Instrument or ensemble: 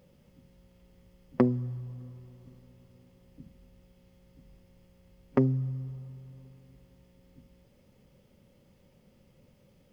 electric guitar